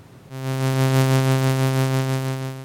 Retro Noise 01
Noise with low tapping sounds in between.
Thank you for the effort.
8bit, computer, cool, effect, game, old, original, retro, sample, school, sound, tune